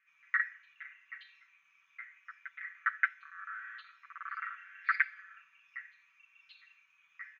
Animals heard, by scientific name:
Dendropsophus minutus, Dendropsophus nanus, Pithecopus azureus